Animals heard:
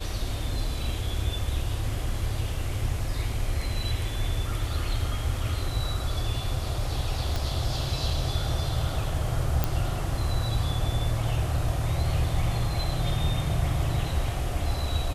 American Crow, Black-capped Chickadee, Ovenbird, Red-eyed Vireo